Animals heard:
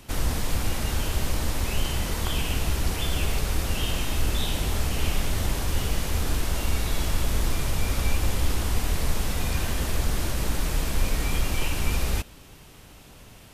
Scarlet Tanager, Tufted Titmouse, Wood Thrush